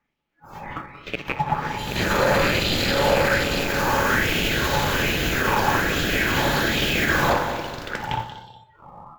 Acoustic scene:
restroom